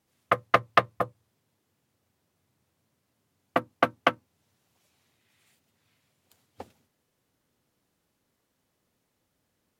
knocking wooden door and moving things over wooden surface